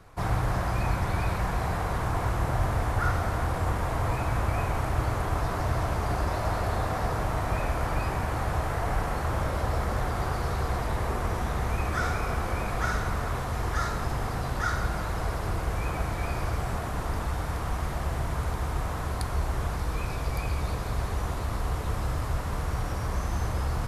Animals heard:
American Crow, Tufted Titmouse